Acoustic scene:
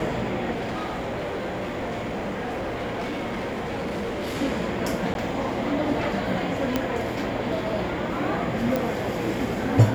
cafe